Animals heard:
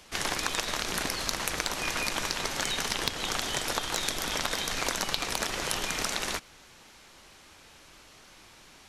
Iiwi